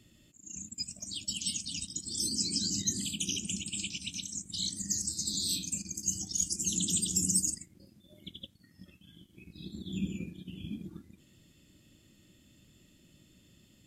field recording of the birds in the garden during the early evening sunset. the birds chirping is accompanied by a distant hum of a remote plane which just happened around at that same time. Brno countryside, South Moravia, Czech Republic, Central Europe.
Recorded by Huawei Prime phone, which unfortunately makes some noise filtering itself.
Record date 02.06.2019